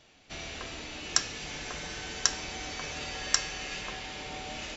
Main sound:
valve